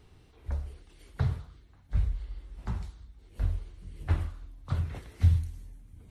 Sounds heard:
footsteps